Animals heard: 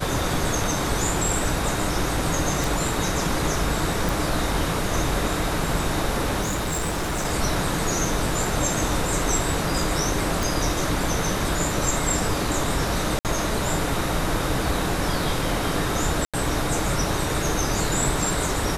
Steely-vented Hummingbird